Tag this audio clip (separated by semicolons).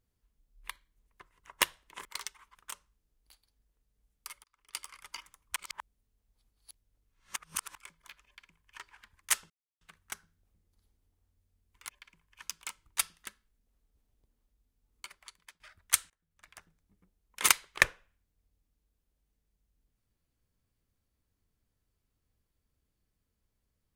30-06; marksman; dryfire; rack; click; rifle; ammunition; indoors; gunfight; shot; load; ammo; war; spring; bolt; sniper; reload; WW2; gun; cartridges; firearm; Weapon